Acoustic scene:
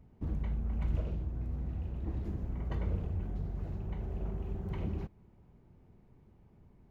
bus